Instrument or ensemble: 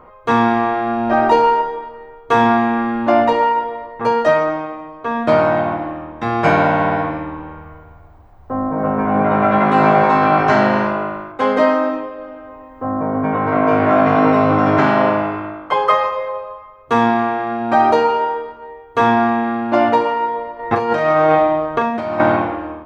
solo piano